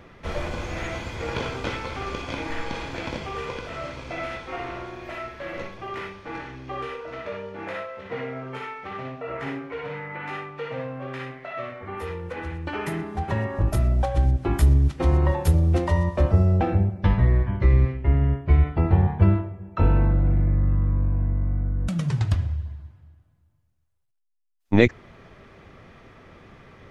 street ambience and shopping center ambience with radio music
9 sound line : 5 line street + 1 line shipping + 1 line white noise + 1 line music + 1 line radio noise
recorded by Blue spark mic and Steinberg UR22 sound card
Reverb, 30 Bond EQ, saturn and volcano plugin
music, park, down-town, background-sound, soundscape, sound-effect, amb, noise, cinematic